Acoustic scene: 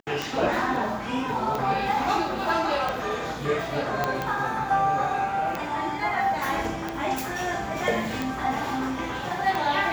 cafe